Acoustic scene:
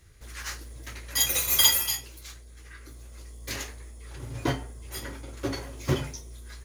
kitchen